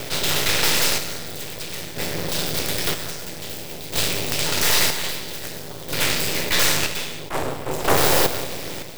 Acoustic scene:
restroom